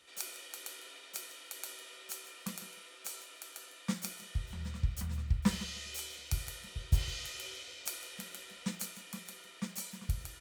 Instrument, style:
drum kit, jazz